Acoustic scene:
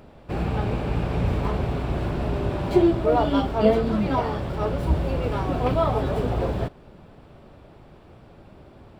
subway